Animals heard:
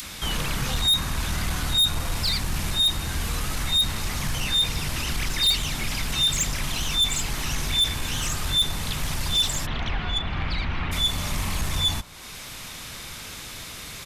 Parrot-billed Sparrow, Pygmy Batis, White-bellied Canary